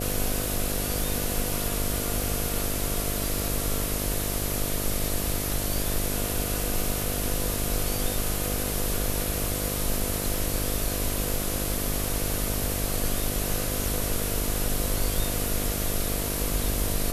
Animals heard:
Hawaii Amakihi